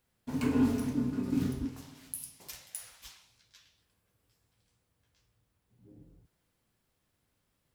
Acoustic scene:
elevator